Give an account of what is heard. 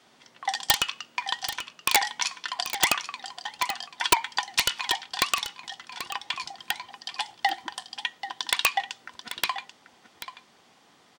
You guessed it, ice cubes in a plastic cup! Recorded with usb mic to laptop!
cup, plastic, ice, foley, cube